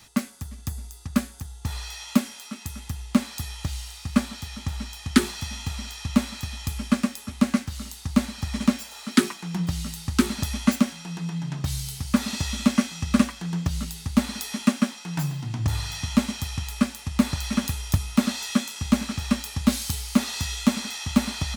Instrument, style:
drum kit, rock